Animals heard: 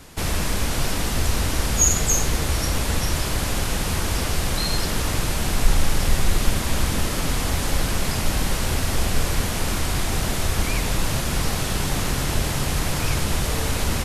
Yellow-crowned Euphonia